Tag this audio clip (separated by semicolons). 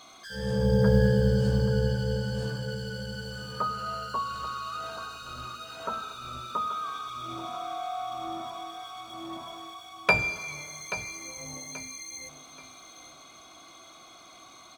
Ambient; Loop; Scary; Dark; Piano; Creepy; Horror; Creature